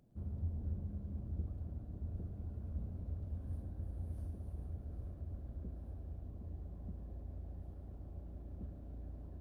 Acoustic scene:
car